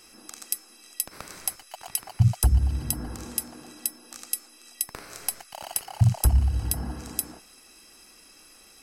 Percusive loop at 126 BPM made in Live 8